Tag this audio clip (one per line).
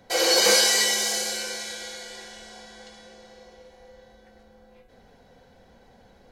1-shot
crash
crash-cymbal
crescendo
DD2012
drums
mid-side
percussion
stereo